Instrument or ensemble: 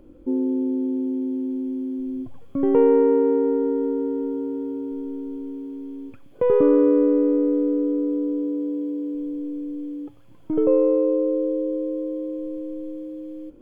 electric guitar